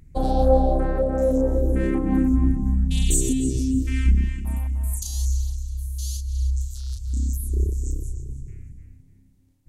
A filter sweep done with the Kawai K5000r.